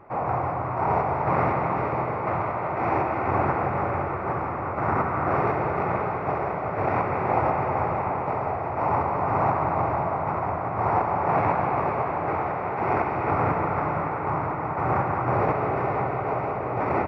Alien Planet 3
abstract, alien, future, fx, lo-fi, organic, planet, sci-fi, sfx, sound-design, sounddesign, soundeffect, strange